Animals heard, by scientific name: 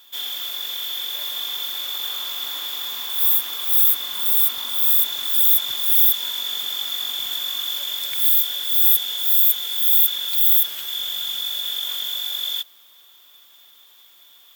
Uromenus brevicollis